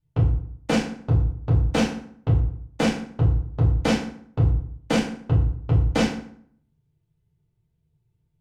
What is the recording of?
114-hippedihop-beat
hip hop drumloop 114bpm